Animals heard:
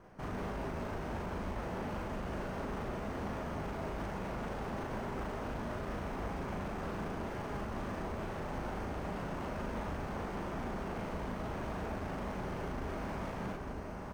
White-crowned Sparrow, unidentified bird